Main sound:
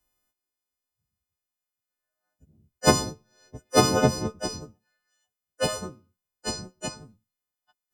cough